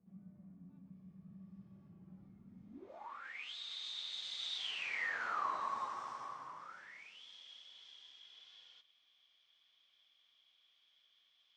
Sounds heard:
fixed-wing aircraft and airplane, aircraft, vehicle